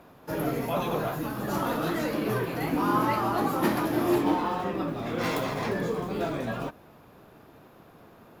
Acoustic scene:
restaurant